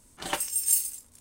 Metal keys pickup sound 2
The sound of lifting from the table a bundle of 6 metal keys
keys, metal, pickup